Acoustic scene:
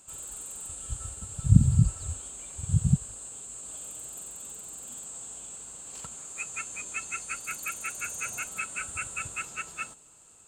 park